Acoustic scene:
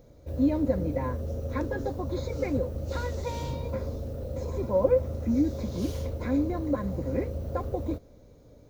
car